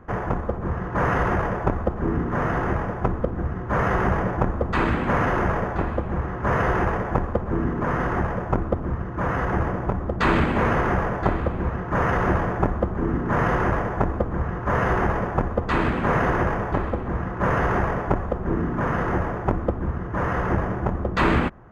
atmospheric drums for layering